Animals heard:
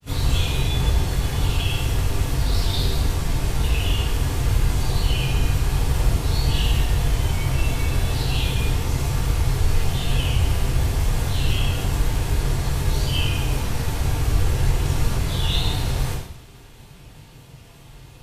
Hermit Thrush, Red-eyed Vireo